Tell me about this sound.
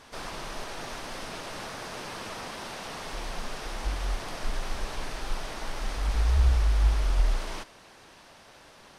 Waterfall sound from Iceland. Recorded by Zoom h2